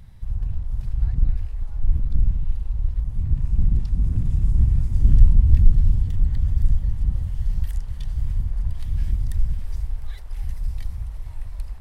Rumbling wind & ice skating
A recording made on the ice of a small local lake. Heavy rumble of the wind interspersed with sounds of people skating, skiing and chattering away merrily. A barking dog appears at one point. Recorded with a Zoom H1.
people, ice, winter, field-recording, snow, skiing, skating, wind